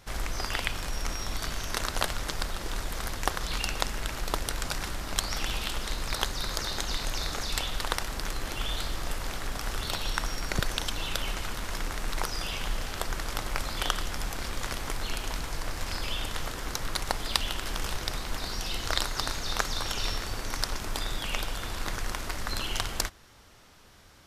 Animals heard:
Black-throated Green Warbler, Ovenbird, Red-eyed Vireo